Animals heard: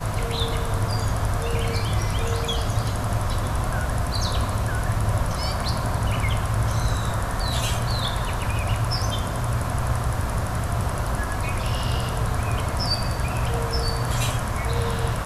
American Goldfinch, Common Grackle, Gray Catbird, Red-winged Blackbird